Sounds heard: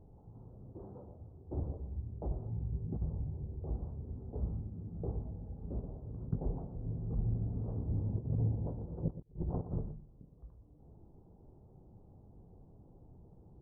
footsteps, window open close